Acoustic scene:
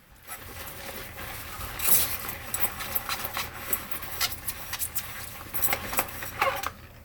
kitchen